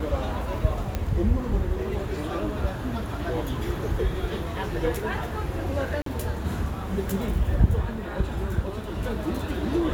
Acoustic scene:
restaurant